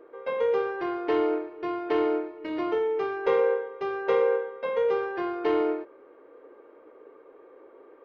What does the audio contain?
A member of the Delta loopset, consisting of a set of complementary synth loops. It is in the key of C major, following the chord progression C7-F7-C7-F7. It is four bars long at 110bpm. It is normalized.
110bpm, piano